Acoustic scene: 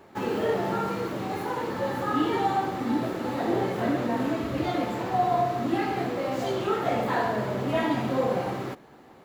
crowded indoor